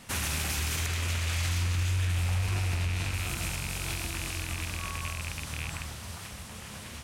201006 Tichindeal VillageOutskirt Evening st
An early autumn evening on the outskirts of the Transsylvanian village of Țichindeal/Romania. Crows and jackdaws can be heard, as well as some villagers talking and a car passes on the muddy street in the middle of the recording.
Recorded with a Rode NT-SF1 and matrixed to stereo.
Romania, Transsylvania, countryside, field-recording, birds, ambience, people, rural, village